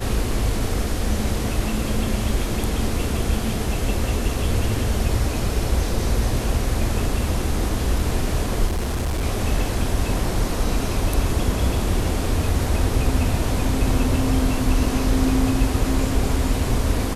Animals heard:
Great Crested Flycatcher